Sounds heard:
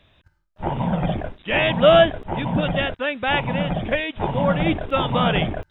animal